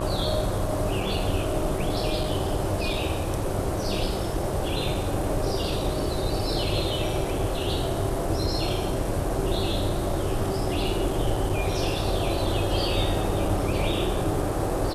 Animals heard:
Red-eyed Vireo, Veery